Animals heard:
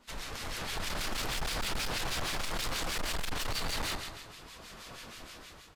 Eastern Wood pewee